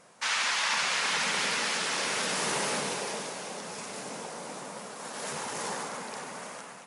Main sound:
waves